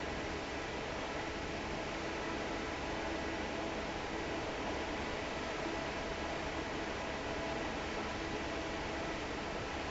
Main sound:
fan